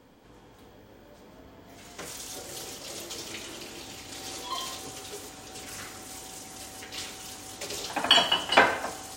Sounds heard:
cutlery dishes, microwave, phone ringing, running water